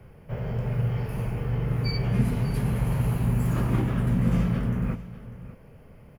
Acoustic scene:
elevator